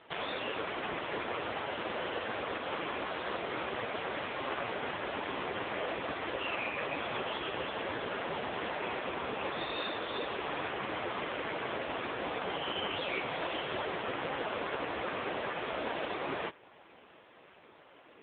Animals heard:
Hermit Thrush, Orange-crowned Warbler